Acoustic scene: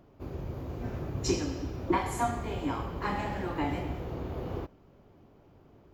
subway station